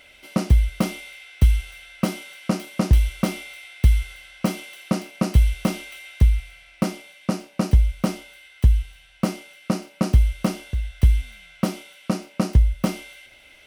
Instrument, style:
drum kit, rock